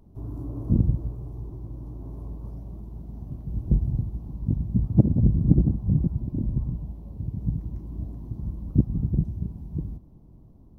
Apache flypast
air, flight, Helicopter, military